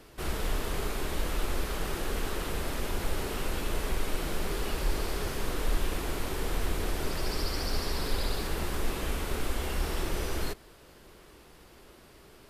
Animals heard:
Black-throated Green Warbler, Pine Warbler